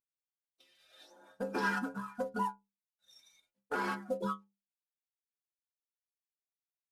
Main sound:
cough